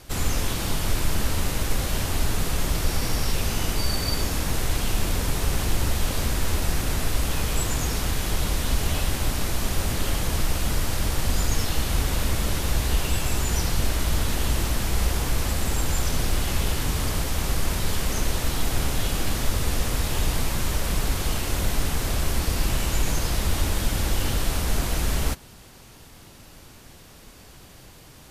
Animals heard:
Black-capped Chickadee, Black-throated Green Warbler, Red-eyed Vireo